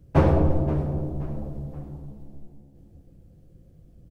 Single hit on a small barrel using a drum stick. Recorded with zoom H4.
barrel, metal, percussive, single-hit